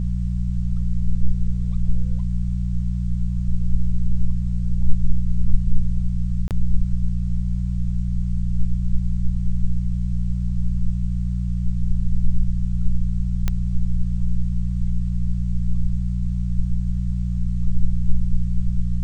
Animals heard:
Hawaiian Petrel